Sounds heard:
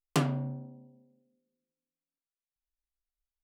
snare drum, drum, percussion, musical instrument, music